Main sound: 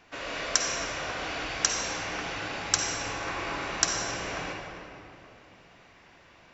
valve